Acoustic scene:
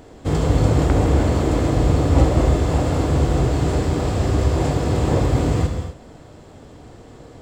subway